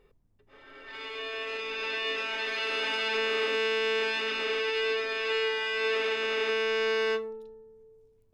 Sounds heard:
bowed string instrument, musical instrument, music